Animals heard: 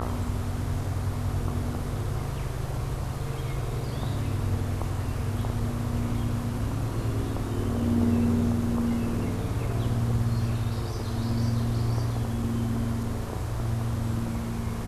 Common Yellowthroat, Gray Catbird